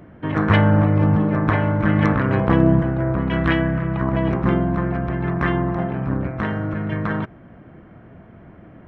Happy Guitar
Some guitar stuff